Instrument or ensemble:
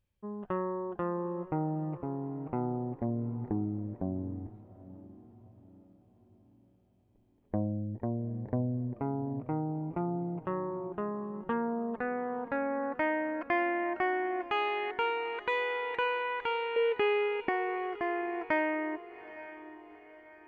electric guitar